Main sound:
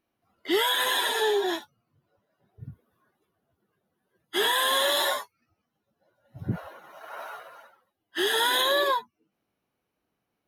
sigh